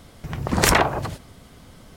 Book Turn Page 1
Variation of turning a page of a book
book, page, turn, turning